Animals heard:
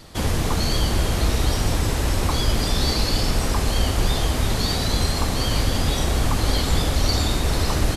American Goldfinch